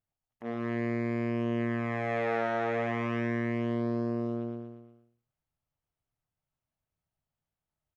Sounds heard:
wind instrument and woodwind instrument, musical instrument, music